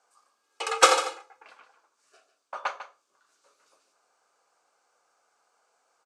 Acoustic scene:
kitchen